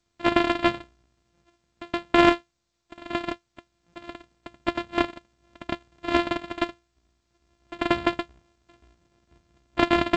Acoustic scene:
kitchen